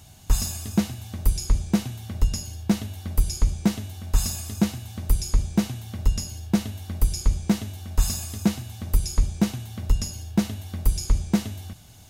TIG New Wave 125 Tijo Loop
From a song in an upcoming release for Noise Collector's net label. I put them together in FL. Hope these are helpful, especialy the drum solo and breaks!
new-wave, acoustic, break, realistic, 125bpm, drums, beat, drumloop, loop, track